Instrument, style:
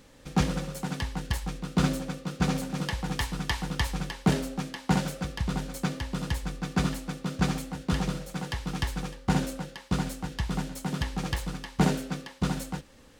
drum kit, latin